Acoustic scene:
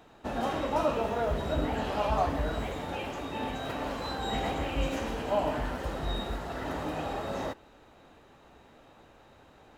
subway station